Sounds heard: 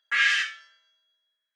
gong, percussion, musical instrument, music